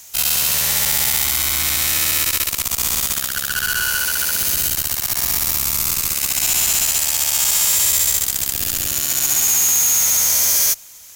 A electric shok. Made with audacity.
7-8 effects.